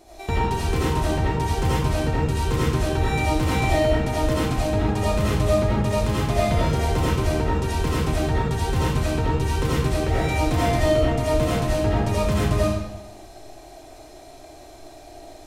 A short loop with a happy theme. High dynamic range.
This was made to work on a wide volume-range without using any compression